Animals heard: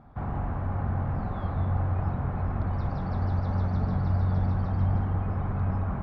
Red-winged Blackbird, Swamp Sparrow